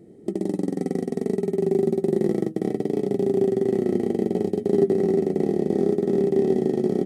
Spring Drum (1)
slow pull on spring using thumbnail
drumhead, spring-drum, spring